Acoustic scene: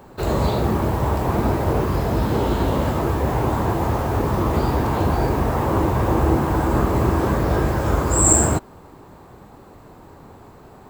park